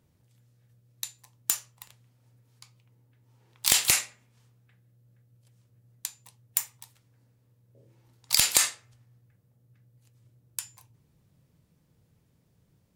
Gun racking back
Putting my Springfield Armory GI .45 1911 handgun into condition one.
pistol, load, condition-one, cock, racking, cocking, gun, 1911, handgun, loading